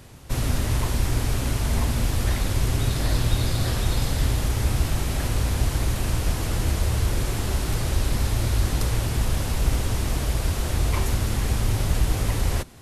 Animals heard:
Common Yellowthroat